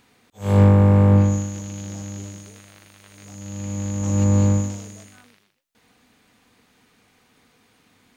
Radio Low Buzz 1
some "natural" and due to hardware used radio interferences